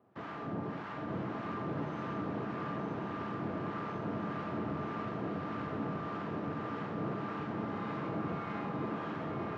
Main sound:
fan